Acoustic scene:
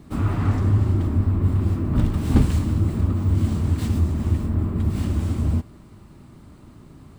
car